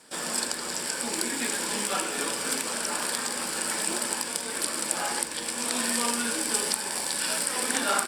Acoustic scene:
restaurant